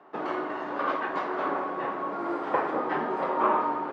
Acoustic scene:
restaurant